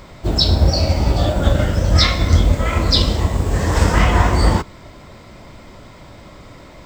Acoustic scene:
residential area